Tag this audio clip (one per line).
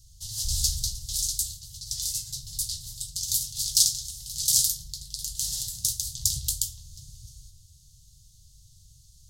food
serving
cat